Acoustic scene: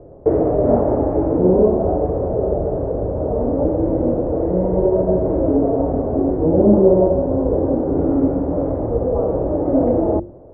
subway station